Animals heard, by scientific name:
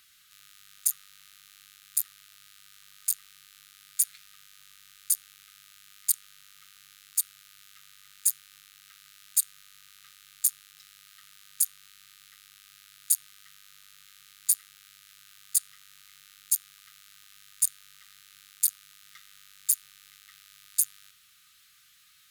Eupholidoptera garganica